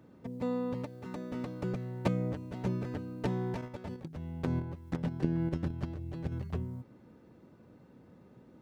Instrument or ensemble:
acoustic guitar